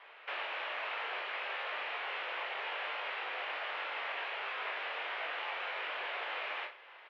white noise ruido blanco
Just a white noise loop. It is always useful.
blanco, hq, noise, rido, test, white